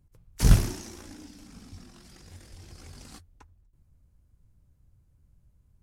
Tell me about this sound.
Balloon - Deflate 06
Fun with balloons :)
Recorded with a Beyerdynamic MC740 and a Zoom H6.
Air, Balloon, Gas, Pressure